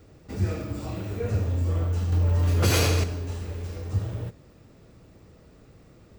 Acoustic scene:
cafe